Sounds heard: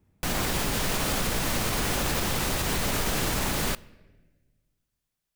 fart